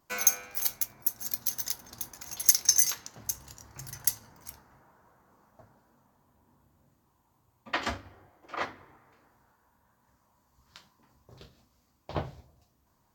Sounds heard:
bell ringing, door open close, footsteps, keychain